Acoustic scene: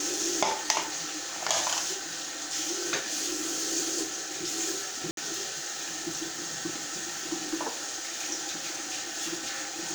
restroom